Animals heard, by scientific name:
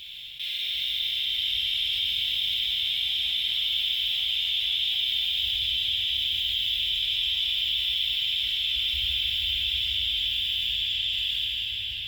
Diceroprocta grossa